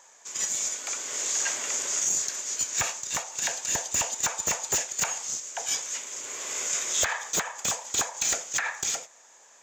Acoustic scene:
kitchen